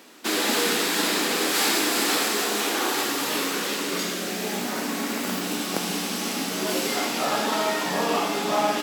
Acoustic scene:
restaurant